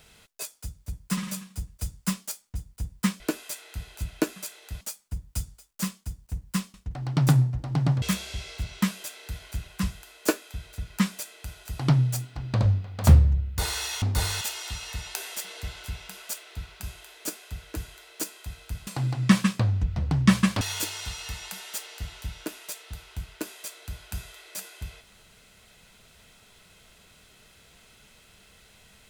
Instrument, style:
drum kit, latin